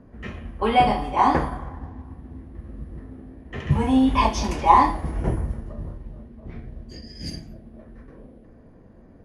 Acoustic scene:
elevator